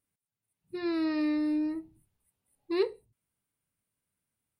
sad sigh and happy "sigh"
me humming in different moods
girl, happy, sad, sigh